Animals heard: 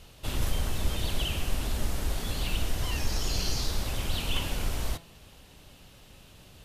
Chestnut-sided Warbler, Red-eyed Vireo